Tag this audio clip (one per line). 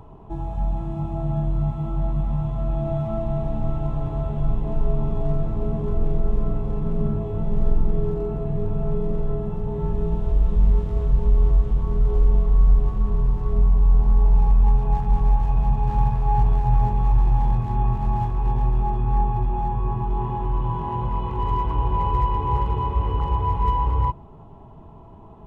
Ambiance
Ambient
Atmosphere
Cinematic
commercial
Drone
Drums
Loop
Looping
Piano
Sound-Design